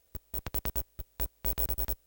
inspired by ryoji ikeda, ive recorded the sounding of me touching with my fingers and licking the minijac of a cable connected to the line-in entry of my pc. basically different ffffffff, trrrrrrr, and glllllll with a minimal- noisy sound...